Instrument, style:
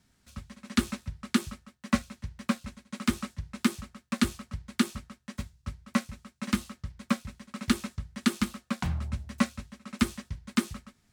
drum kit, neworleans